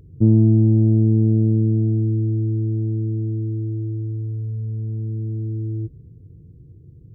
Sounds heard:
bass guitar, guitar, plucked string instrument, musical instrument, music